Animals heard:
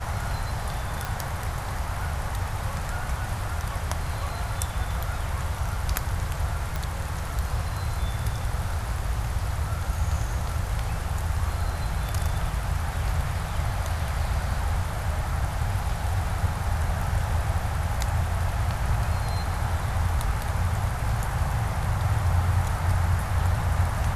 Black-capped Chickadee, Canada Goose